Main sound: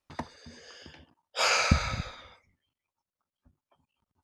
sigh